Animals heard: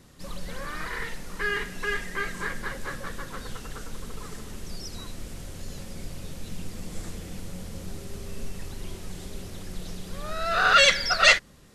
Erckel's Francolin, Hawaii Amakihi, Warbling White-eye